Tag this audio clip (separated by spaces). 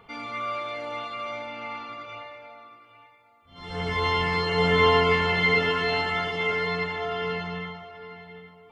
Cinematic Longing Lonley Lost wishfull